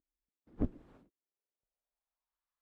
Grabbing a piece of fabric. Recorded with Stellar X2 condenser mic.
clothing, fabric, cloth, shirt, grab